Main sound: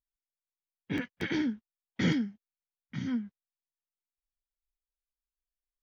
throat clearing